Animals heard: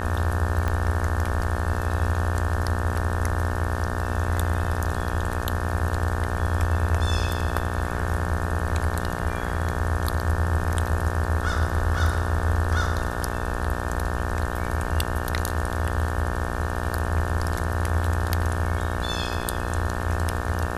American Crow, Blue Jay, Red-bellied Woodpecker